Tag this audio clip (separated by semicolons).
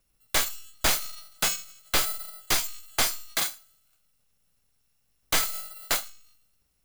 Medieval; Sword; Fight; Battle; Fantasy